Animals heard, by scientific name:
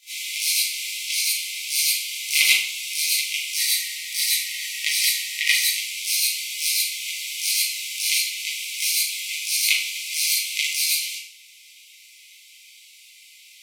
Incertana incerta